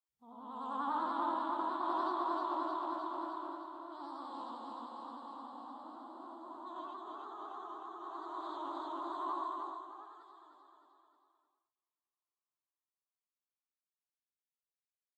Singing Ghosts I
Ghosts sing. I record.
sing, ghost, creepy, Halloween, eerie